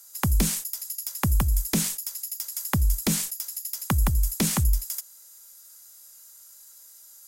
drumstep loop 180BPM
loop, 180, hi, kick, snare, dubstep, hat, BPM